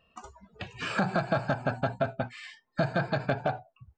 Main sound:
laughter